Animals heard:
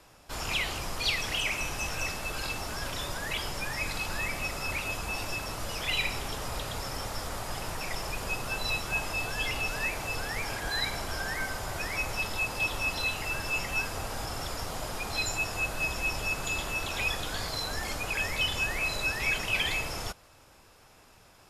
Sulphur-breasted Bushshrike